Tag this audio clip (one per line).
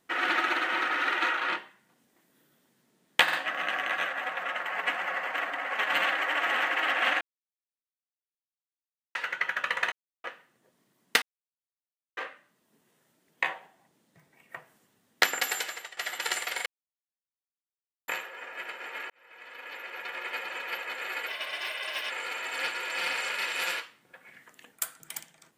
throw
rpg
game
coin-toss
dice
roll
rolling
die
throwing